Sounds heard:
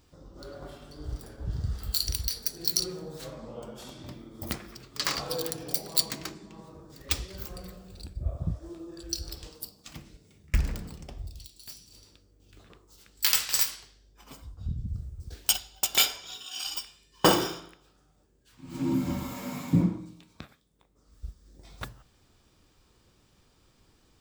cutlery dishes, door open close, footsteps, keychain